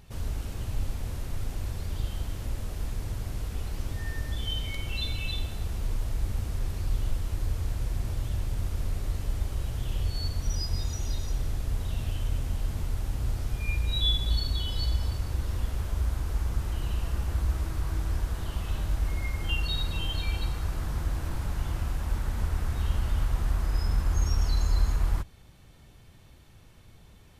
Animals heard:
Hermit Thrush, Red-eyed Vireo